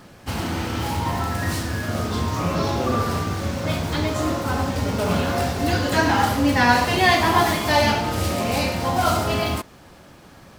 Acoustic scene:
cafe